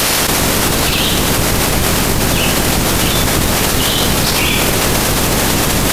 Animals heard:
Red-eyed Vireo